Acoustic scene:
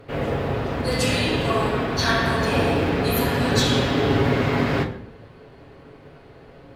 subway station